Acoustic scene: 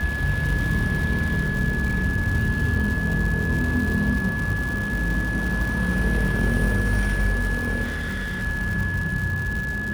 street